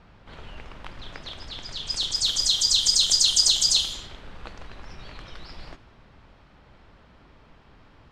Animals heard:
Ovenbird, Red-eyed Vireo